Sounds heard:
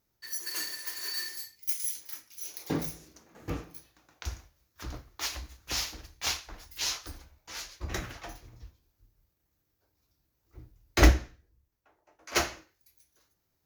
door open close, footsteps, keychain, wardrobe drawer open close